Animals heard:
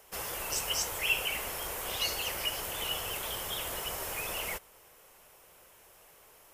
Common Bulbul, Tawny-flanked Prinia